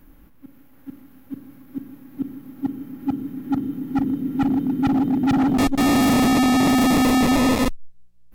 Static Build and Scream Intense 2
Weird static build I made on Korg EMX, noise reduced on Audacity